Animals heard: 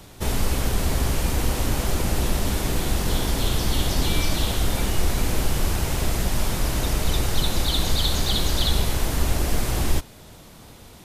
Hermit Thrush, Ovenbird